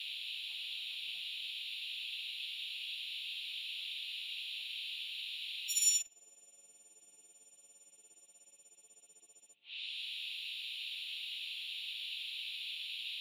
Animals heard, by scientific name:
Pholidoptera littoralis